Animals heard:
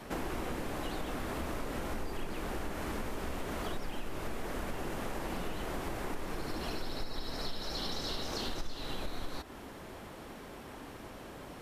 Black-throated Blue Warbler, Ovenbird, Pine Warbler, Red-eyed Vireo